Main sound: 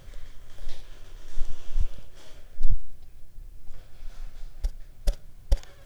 mosquito